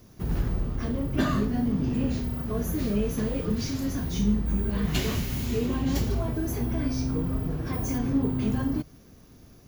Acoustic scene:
bus